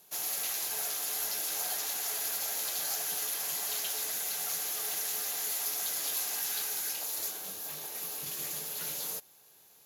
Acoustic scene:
restroom